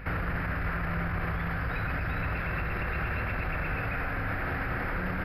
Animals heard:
Northern Flicker, unidentified bird